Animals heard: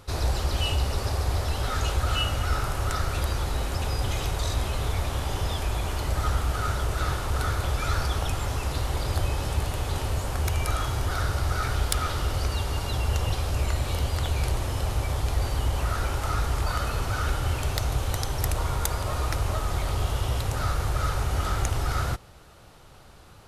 American Crow, Canada Goose, Common Grackle, Gray Catbird, Swamp Sparrow, Wood Thrush